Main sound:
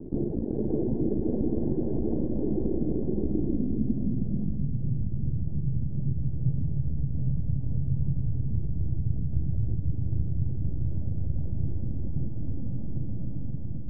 airplane